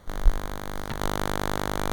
Electric buzz sound